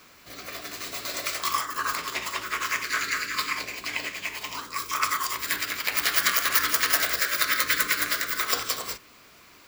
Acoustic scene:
restroom